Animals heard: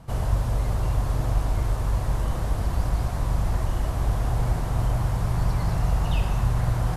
Baltimore Oriole